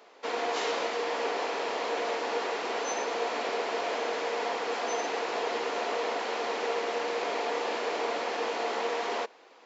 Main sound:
fan